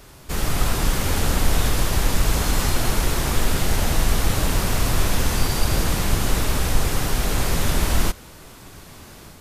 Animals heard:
Black-throated Green Warbler